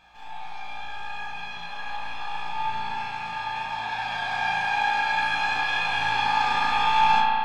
seeing the dead body and realizing that's what it is and you're going to die next
scary build.
Created with Omnisphere 2 in August 2017 using ableton for a suspense film I did Sound Design for.
delusion, imminent, imaginair, slow, thrill, dramatic, cinematic, terror, build, sinister, terrifying, movie, bogey, impending, frightful, fearing, macabre, anxious, film, suspense, threatening